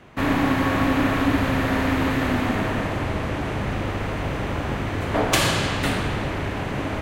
lift relais
I am standing between two motors for two lifts of a medical center. near the relais that control the motors.
Generator, POWER, Operation, MOTOR, COMPRESSOR, machinery, mechanical, machine